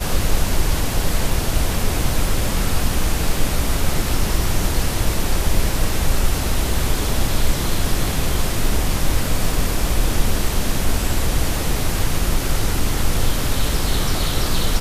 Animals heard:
Ovenbird